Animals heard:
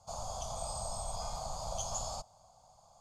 unidentified bird